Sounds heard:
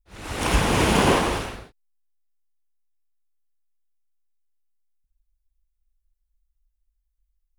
waves and surf, ocean, water